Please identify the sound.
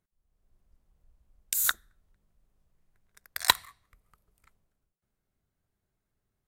Beer Can
Recorded outside in an extremely quiet environment. Zoom H5 internal XY capsules.